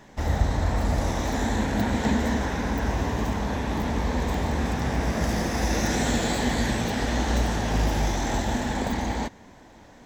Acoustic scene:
street